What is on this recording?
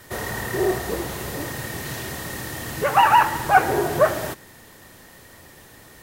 Recording made at 11:30 at night on the edge of a pond near a deep forest....of course the spring peepers are chorusing, but then, from farther away, but definately still audible, some coyotes start calling out. Wonderful night-ambience. Enjoy